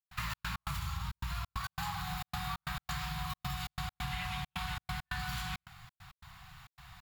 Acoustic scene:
cafe